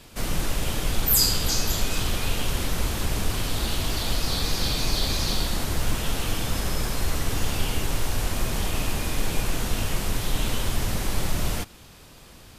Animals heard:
Black-throated Green Warbler, Ovenbird, Red-eyed Vireo, Tufted Titmouse, Unknown Mammal